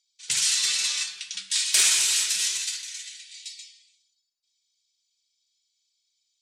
iron wicket2
another sound similar to a metal wicket
metal, wicket